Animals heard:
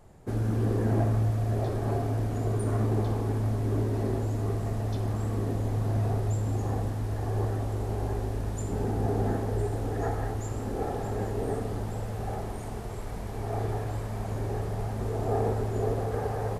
Black-capped Chickadee, Common Yellowthroat, Tufted Titmouse